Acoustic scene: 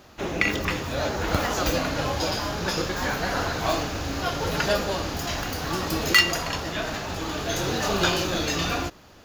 crowded indoor